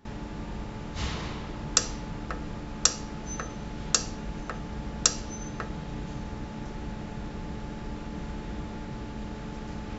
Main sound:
valve